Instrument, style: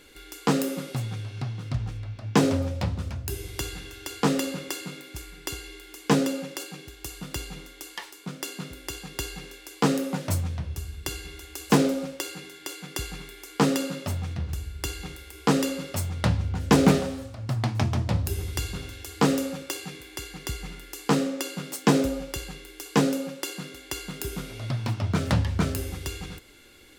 drum kit, afrocuban